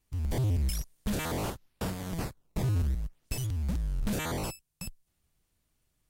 LSDJ drumloop slow game boy CPU
Akin to underclocking the game boy
drumloop, lsdj, nintendo, slow